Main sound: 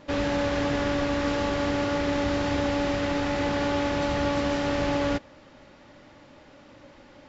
fan